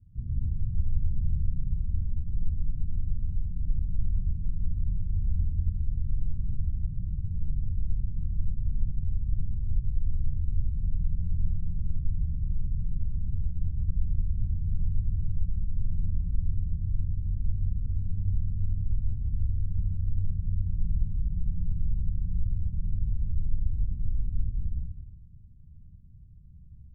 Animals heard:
American Crow, Red-eyed Vireo